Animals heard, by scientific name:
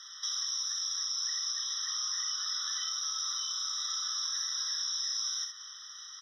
Magicicada septendecim